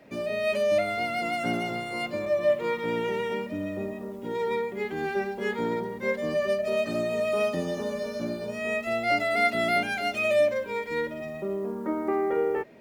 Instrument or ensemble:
accompanied violin